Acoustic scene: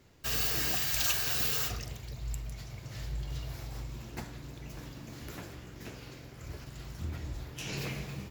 restroom